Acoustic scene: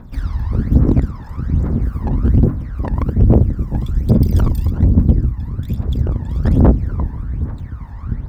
residential area